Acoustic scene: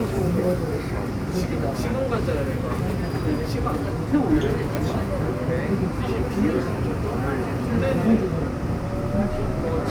subway